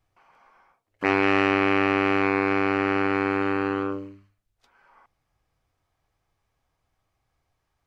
Sax Baritone - G3
Part of the Good-sounds dataset of monophonic instrumental sounds.
instrument::sax_baritone
note::G
octave::3
midi note::43
good-sounds-id::5534
baritone, G3, good-sounds, multisample, neumann-U87, sax, single-note